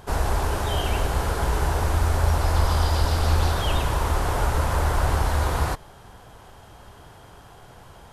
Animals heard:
Northern Waterthrush, Yellow-throated Vireo